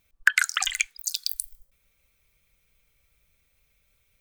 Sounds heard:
water, liquid